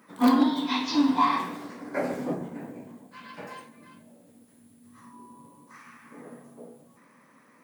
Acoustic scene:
elevator